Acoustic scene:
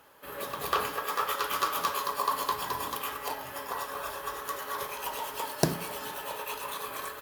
restroom